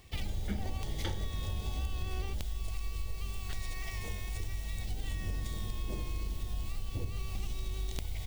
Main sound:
mosquito